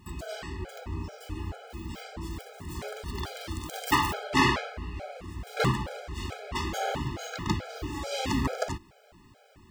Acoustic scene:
restaurant